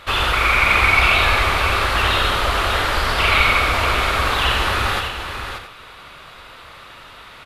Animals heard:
Red-eyed Vireo